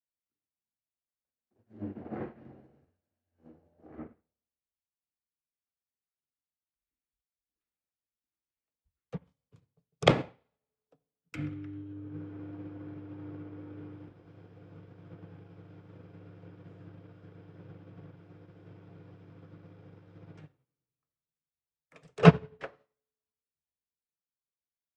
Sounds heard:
footsteps, microwave